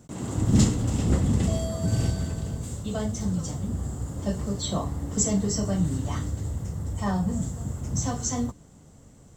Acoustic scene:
bus